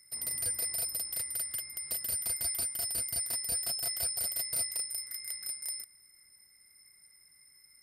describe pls
Sonicsnaps-OM-FR-sonnette-vélo
a bike bell rings.
field-recording, Paris, snaps, sonic, TCR, water